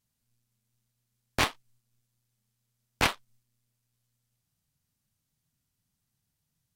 1983 Atlantex MPC analog Drum Machine clap sound